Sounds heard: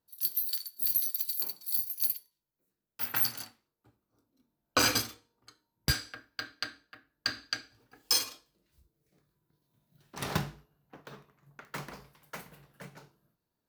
cutlery dishes, footsteps, keychain, window open close